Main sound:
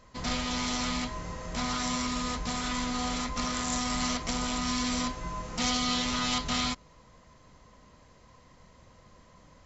slide rail